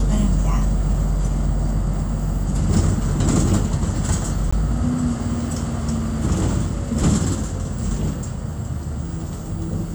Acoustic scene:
bus